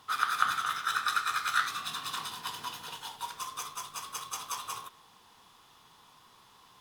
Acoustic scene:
restroom